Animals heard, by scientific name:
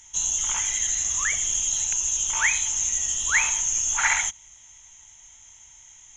Boana raniceps, Leptodactylus fuscus, Scinax fuscovarius